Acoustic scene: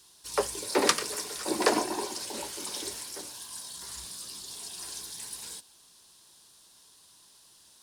kitchen